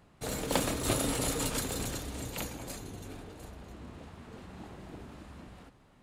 tram at veering 1-creak
Streetcar at veering with loud characteristic creak.
Recorded: 2012-10-13.
cars, city, creak, crossroad, noise, rumble, streetcar, tram